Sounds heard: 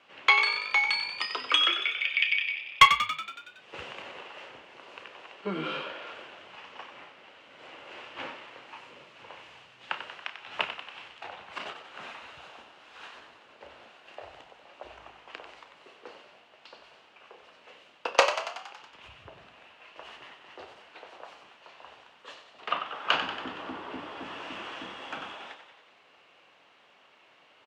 footsteps, light switch, phone ringing, window open close